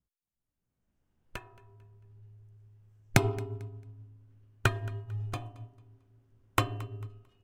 Metal Fire Escape
This sound is of a palm striking the steps of a fire-escape to create a ringing tone
palm, aip09, strike, stairs, fire-escape, banging, stanford-university, stanford, metal